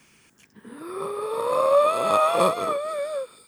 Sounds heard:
breathing, respiratory sounds